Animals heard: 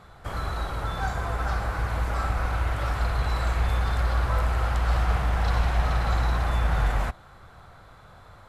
Belted Kingfisher, Canada Goose